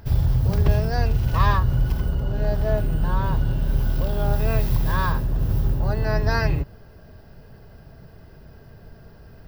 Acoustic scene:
car